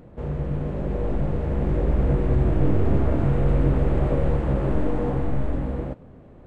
Multi-sampled sound using Ableton Live and Synaptiq effects
Effects, Sample, Texture